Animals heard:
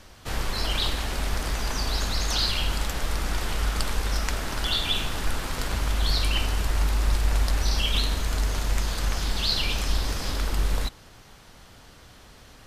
Chestnut-sided Warbler, Ovenbird, Red-eyed Vireo